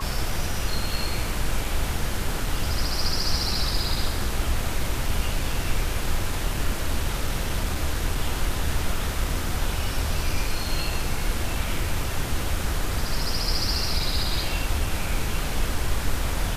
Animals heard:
American Robin, Black-throated Green Warbler, Pine Warbler